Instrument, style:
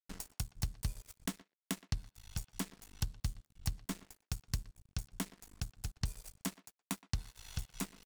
drum kit, rock